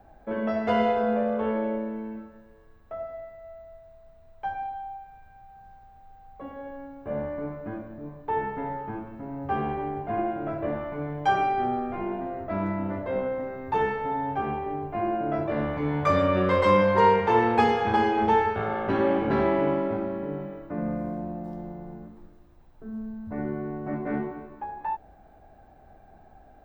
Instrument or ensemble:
solo piano